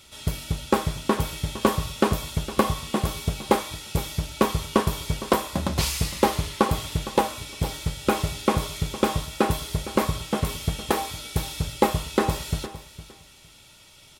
Acoustic drumloop recorded at 130bpm with the h4n handy recorder as overhead and a homemade kick mic.
drums, loop, h4n, acoustic